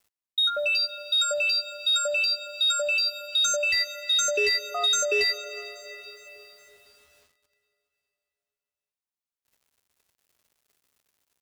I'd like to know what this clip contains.
beeps sounds like a count down. recorded and edited with logic synth plug ins.
beeps, computer, counting